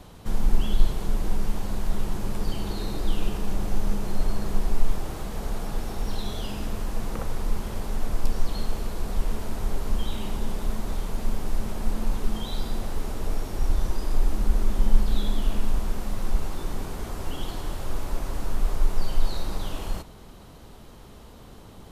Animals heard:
Black-throated Green Warbler, Blue-headed Vireo